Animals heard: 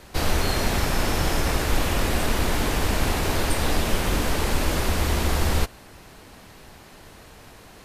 Winter Wren